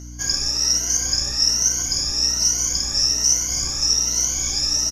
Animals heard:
Dusky-capped Greenlet, Fasciated Antshrike, Plain-winged Antshrike, unidentified bird